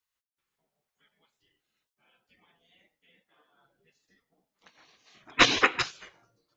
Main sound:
cough